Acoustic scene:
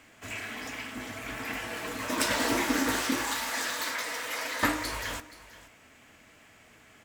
restroom